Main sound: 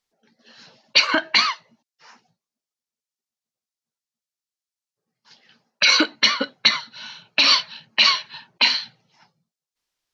cough